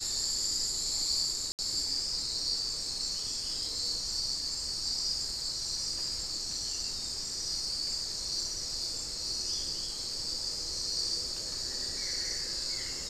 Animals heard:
Amazonian Barred-Woodcreeper, Buff-throated Woodcreeper